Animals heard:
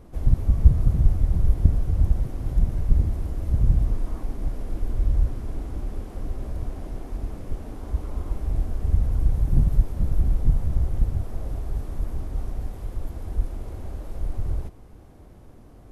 Canada Goose